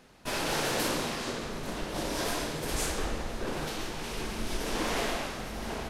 At the punt de reciclatge on Ramon Turro in Barcleona. Standing just inside the warehouse door as they sorted the waste with their machines. This is a short percusssive section of the soundscape.
Recorded on a Tascam Dr-2D.
Dr-2D, ecological, Campus-Gutenberg, Tascam, percussive, machines, Engineering, technology, industial, recycling